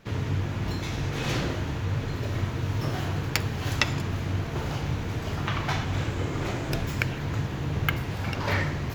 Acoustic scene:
restaurant